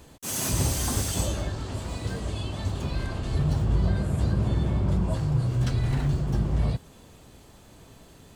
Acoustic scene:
bus